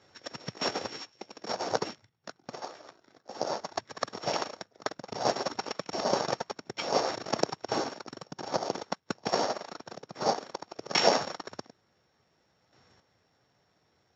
Snow walk
Walking in snow. Recorded with zoom h4npro and Rode video micro. Hope you can use it.
foot, footstep, footsteps, freeze, snow, step, steps, walk, walking